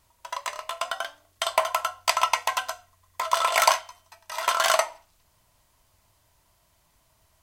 short sample of playing guirro
ethno, short, guirro